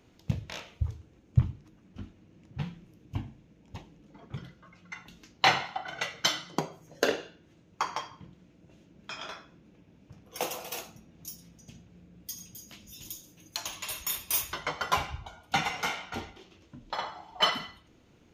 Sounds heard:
cutlery dishes, footsteps